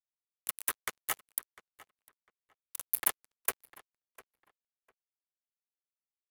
Oldfashioned doorlock locked, unlocked. H4n with Rode mic.
click, household